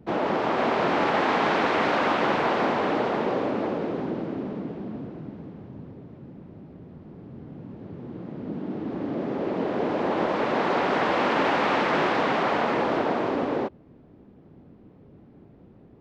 Synthesized Ocean Waves / Wind
I synthesized this by making white noise, then applying a bandpass filter, and finally applying a wah-wah filter thing at a very low freq. in audacity.